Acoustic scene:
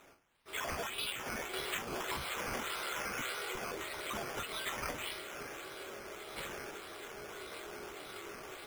subway